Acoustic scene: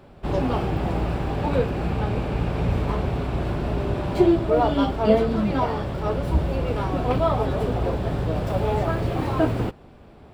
subway